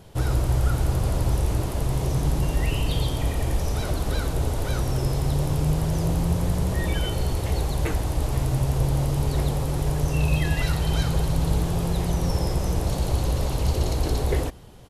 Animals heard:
American Crow, Belted Kingfisher, Red-winged Blackbird, Wood Thrush